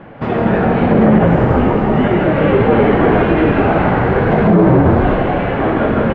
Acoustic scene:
cafe